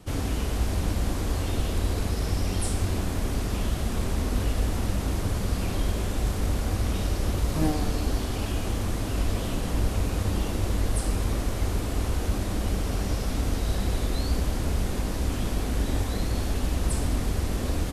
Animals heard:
Eastern Wood-Pewee